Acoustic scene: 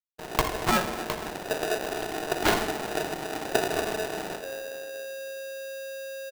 park